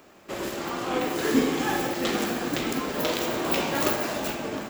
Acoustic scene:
crowded indoor